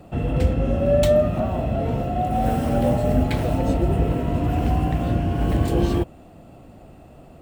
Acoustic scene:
subway